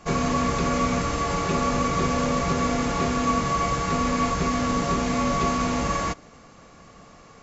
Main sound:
slide rail